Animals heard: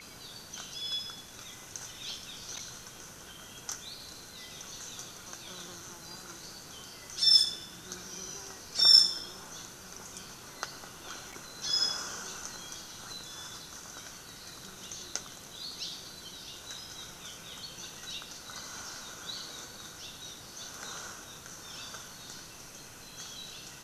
Apapane, Hawaii Amakihi, Hawaii Creeper, Iiwi